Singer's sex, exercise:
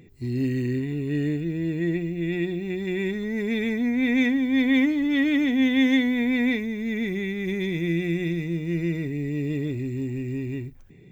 male, scales